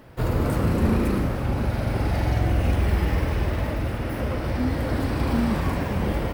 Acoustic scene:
street